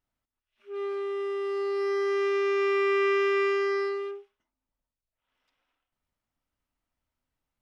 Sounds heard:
wind instrument and woodwind instrument, musical instrument, music